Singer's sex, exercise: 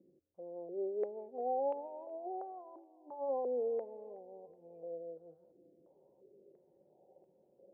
male, scales